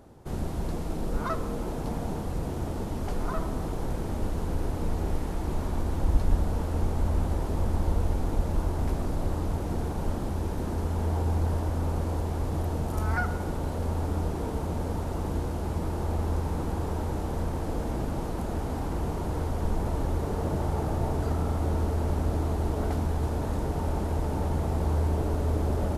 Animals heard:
Canada Goose